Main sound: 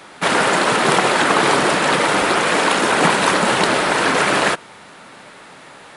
stream or river